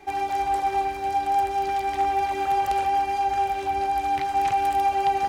Ethno Folk Native-American Flute Atmosphere Atmo Amb Sad Meditative Mood Cinematic Surround
Amb, Ambient, Atmo, Atmosphere, Chill, Cinematic, Dark, Drone, Ethno, Film, Flute, Folk, Meditative, Mood, Movie, Native-American, Relax, Sad, Spa, Surround